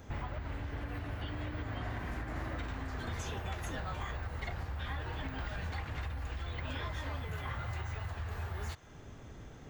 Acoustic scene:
bus